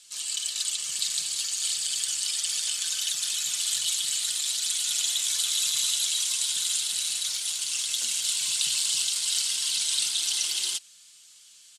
Rainstick 39 sec
39 seconds of a rainstick, using a Bryer Dynamic mic to record it.
rainstick, 39